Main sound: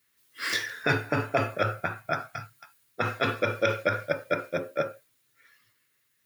laughter